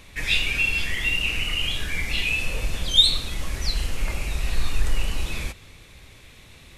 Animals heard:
Red-billed Leiothrix